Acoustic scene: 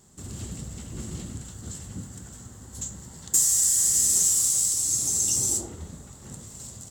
bus